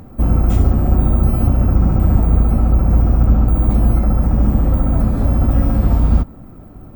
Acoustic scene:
bus